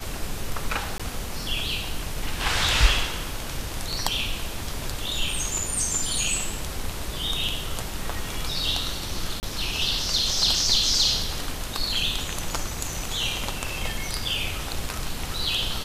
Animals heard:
Black-and-white Warbler, Blackburnian Warbler, Ovenbird, Red-eyed Vireo, Wood Thrush